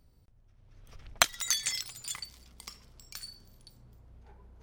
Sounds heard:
shatter, crushing, glass